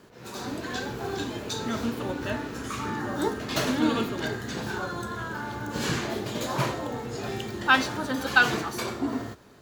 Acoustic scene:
restaurant